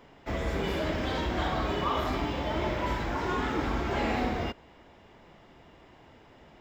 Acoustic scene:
cafe